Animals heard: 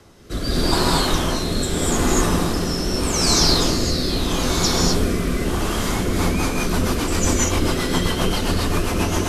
Rufous-collared Sparrow, Yellow-backed Oriole